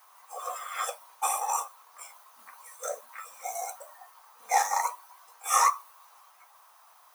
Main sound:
throat clearing